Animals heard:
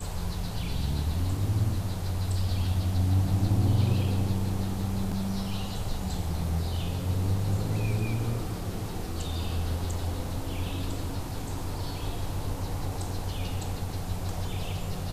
Red-eyed Vireo, Unknown, Unknown Mammal